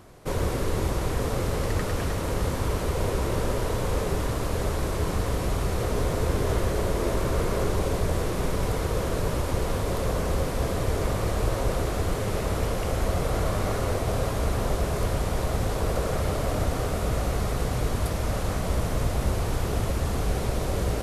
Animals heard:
unidentified bird